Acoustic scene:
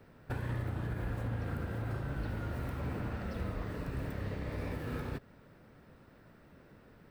residential area